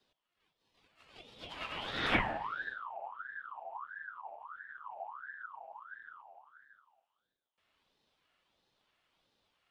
Trailer hit 2
Industrial Sounds M/S Recording --> The recorded audio is processed in logic by using different FX like (reverse/reverb/delay/all kinds of phasing stuff)
Enjoy!
woosh, design, fx, boom, film, effect, cinema, garage, sound, effects, hits